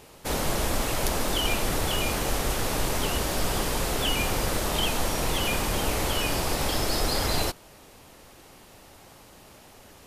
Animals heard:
American Robin, Yellow-rumped Warbler